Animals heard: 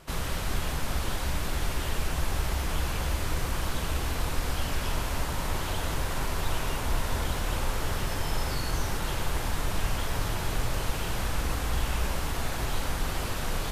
Black-throated Green Warbler